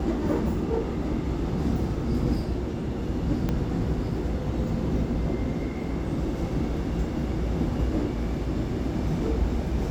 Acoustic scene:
subway